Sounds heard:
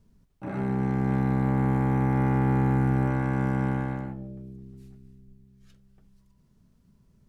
bowed string instrument, musical instrument, music